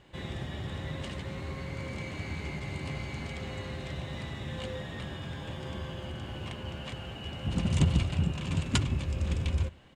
Boeing 707 landing // laskeutuminen
American Airlines Boeing 707 landing to JFK. Recorded at the aircraft cabin
Laskeutuminen, jymähdys kiitoradalle, kolinoita, kuulutus, American Airlinesin Boeing 707 laskeutuu New Yorkiin JFK:n lentokentälle.
Date/aika: 30.1.1976